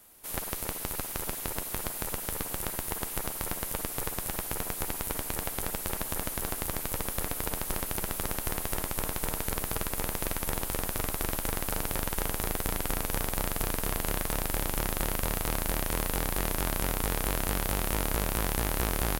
VCS3 Sound 9
Sounds made with the legendary VCS3 synthesizer in the Lindblad Studio at Gothenborg Academy of Music and Drama, 2011.11.06.
Analog-Noise, Analog-Synth, Modular-Synth, Spring-Reverb, VCS3